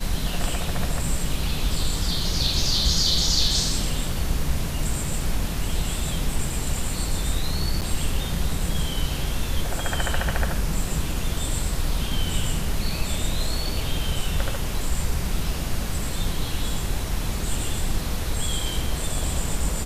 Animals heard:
Blue Jay, Downy Woodpecker, Eastern Wood pewee, Ovenbird, Red-eyed Vireo, Unknown